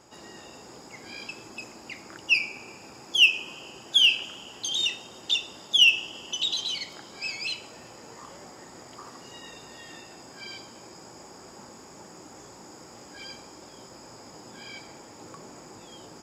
osprey chirps squawks cries
Osprey in the city, chirps, squawks cries. Crickets and city BG with airplane and traffic in far distance.